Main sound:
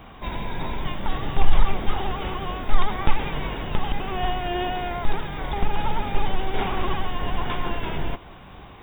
mosquito